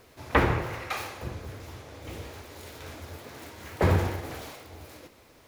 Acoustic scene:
restroom